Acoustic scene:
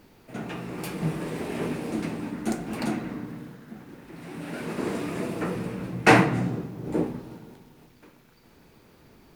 elevator